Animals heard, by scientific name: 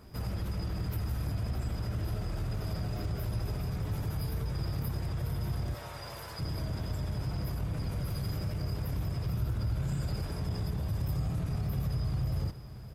Ornebius aperta